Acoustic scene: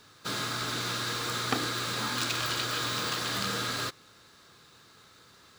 cafe